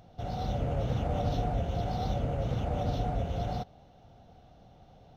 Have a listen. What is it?
Sampled from my beloved Yamaha RM1x groovebox (that later got stolen during a break-in).